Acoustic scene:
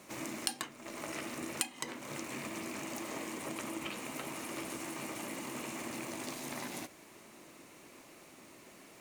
kitchen